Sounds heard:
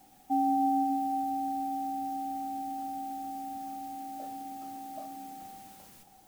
musical instrument, music